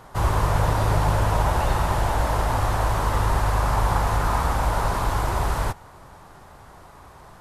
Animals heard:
Veery